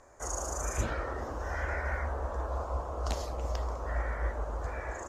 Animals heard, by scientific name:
Tettigonia cantans